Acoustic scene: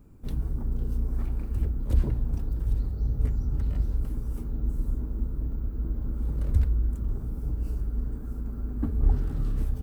car